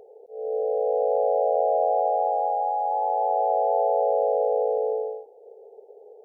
08 Metallic Additive Shimmer
A metallic shimmer produced by additive synthesis.
additive-synthesis, maxmsp, audio-art, itp-2007, metallic